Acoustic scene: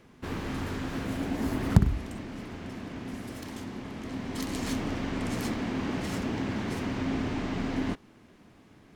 subway station